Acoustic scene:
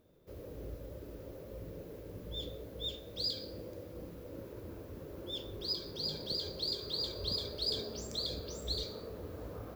park